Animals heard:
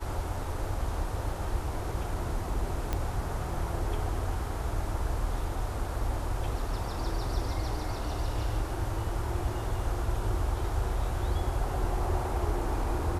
Swamp Sparrow